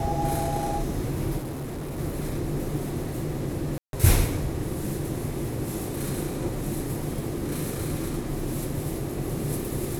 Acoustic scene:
subway station